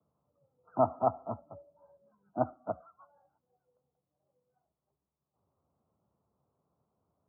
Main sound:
laughter